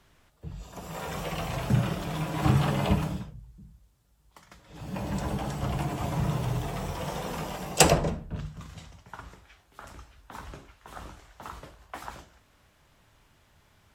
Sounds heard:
footsteps, wardrobe drawer open close